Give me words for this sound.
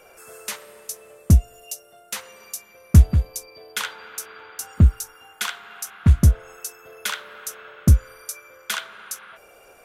Just a simple demo for a beat I am working on. I used FL Keys, Autogun, and Artsy Trap drums.
Enjoy!
piano, beat, 2017, free, 73, hiphop, looppacks, 2016, drum